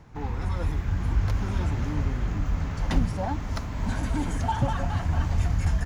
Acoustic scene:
car